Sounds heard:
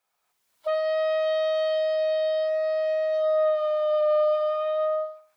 wind instrument and woodwind instrument, musical instrument, music